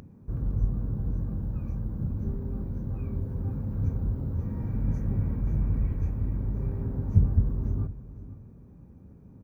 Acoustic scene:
car